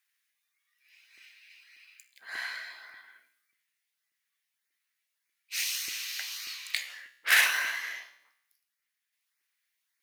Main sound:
sigh